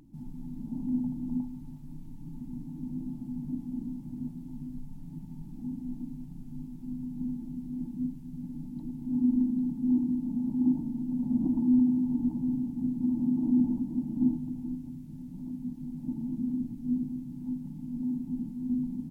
(GF) Resonant wind at the train tracks
Lom Geofón attached to unused train tracks at the Haapsalu railway station. Wind makes the metal resonate.
Recorded on a Tascam DR-100MKiii.